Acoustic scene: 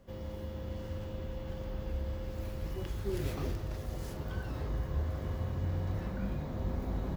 bus